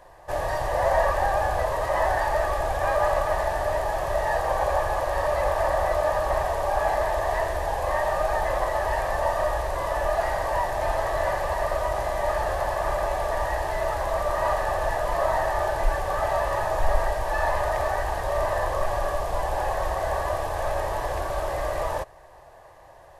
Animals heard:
Canada Goose